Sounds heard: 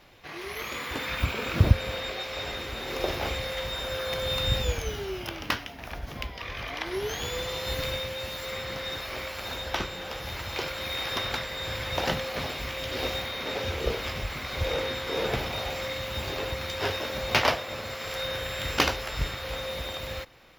vacuum cleaner